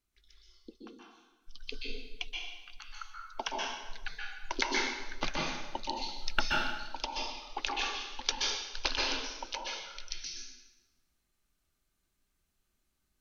This sound sounds as a jar of pickles being moved around. Hope you find it useful. Glad to contribute with this.
bouncing, pickles